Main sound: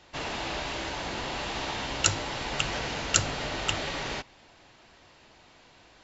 valve